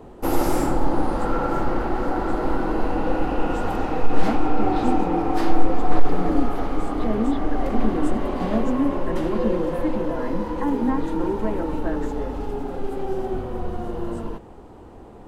lbg-wat-jubilee
Inside a carriage on the Jubilee Line (London Underground: "The Tube"). A short journey from London Bridge to Waterloo, with a stop (around 1:30) at Southwark station.
engine, onboard, underground, tube, london, transport, rail, motor, railway, field-recording, journey, carriage, train, electric, doors, conversation, jubilee, travel